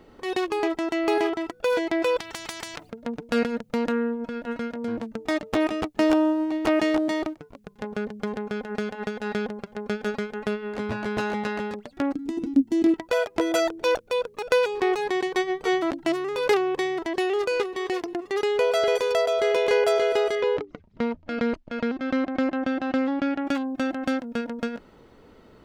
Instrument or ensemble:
acoustic guitar